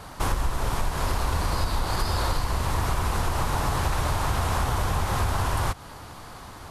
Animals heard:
Common Yellowthroat